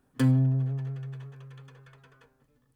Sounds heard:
acoustic guitar, guitar, plucked string instrument, musical instrument, music